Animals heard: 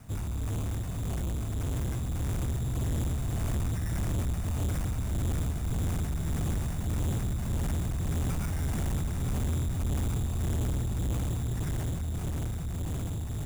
Northern Flicker, Wood Thrush, unidentified bird